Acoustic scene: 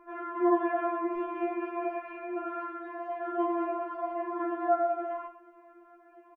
crowded indoor